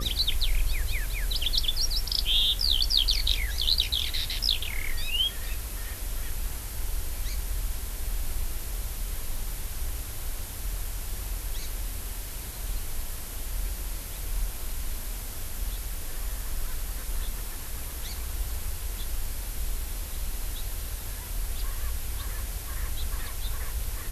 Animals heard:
Erckel's Francolin, Eurasian Skylark, Hawaii Amakihi, House Finch